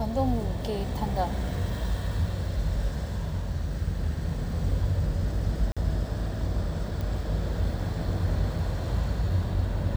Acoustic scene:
car